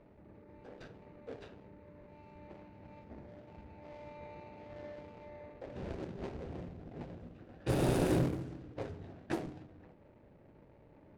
Otis elevator and malfunction door.